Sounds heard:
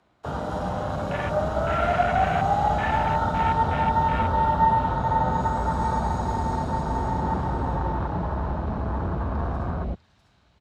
train, vehicle, rail transport